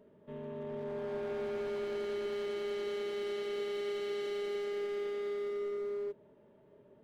guitar feedback
Just the feedback from my tenson-amplifier.
distortion, distorted-guitar, electric-guitar, feedback